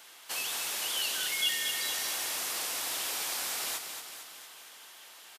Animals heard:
Rose-breasted Grosbeak, Wood Thrush